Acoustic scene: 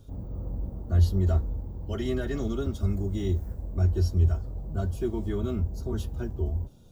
car